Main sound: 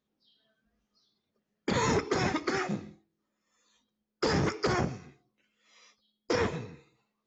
cough